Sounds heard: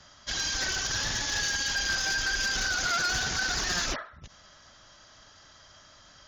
screaming, human voice